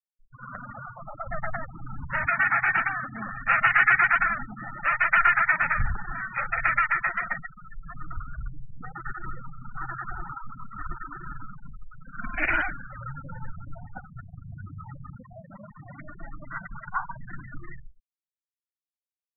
Pinguin Colony at Gourdin Island in the Antarctica Peninsula
Recording of a penguin Colony at Gourdin Island in the Antarctica Peninsula, using a Shotgun Microphone (Schoeps)